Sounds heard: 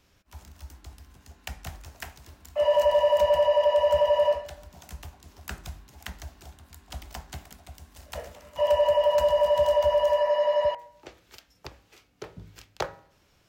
bell ringing, footsteps, keyboard typing